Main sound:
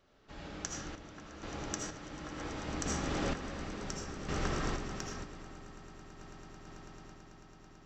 valve